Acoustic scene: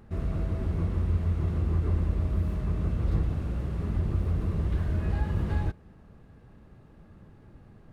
subway